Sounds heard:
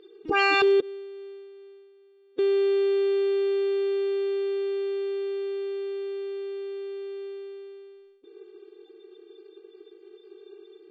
organ, keyboard (musical), musical instrument, music